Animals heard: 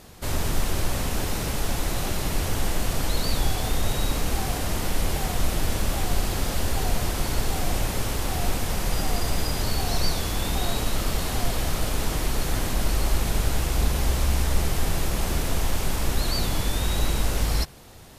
Black-throated Green Warbler, Eastern Wood pewee, Pine Warbler, Yellow-billed Cuckoo